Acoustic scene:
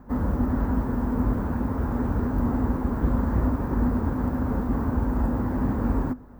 park